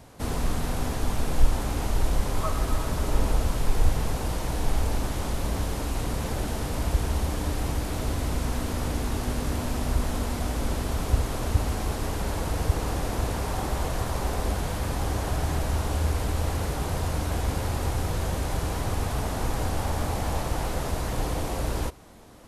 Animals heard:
Canada Goose